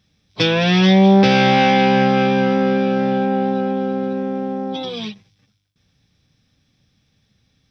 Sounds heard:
guitar, plucked string instrument, musical instrument, music